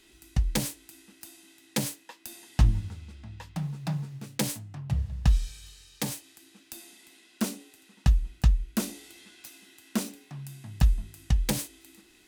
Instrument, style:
drum kit, rock